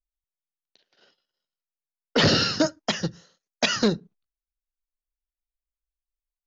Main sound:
cough